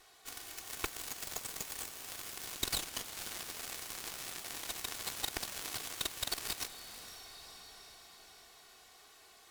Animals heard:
Black-throated Blue Warbler, Black-throated Green Warbler, Blackburnian Warbler, Blue-headed Vireo, Winter Wren